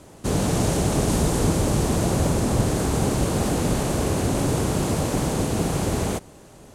Playa Zipolite
Strong waves on the beach of Zipolite, estado de Oaxaca, Mexico. About 50m away from the sea.
2 x Primo EM272
beach, coast, field-recording, mexico, oaxaca, ocean, playa, sea, seaside, waves, zipolite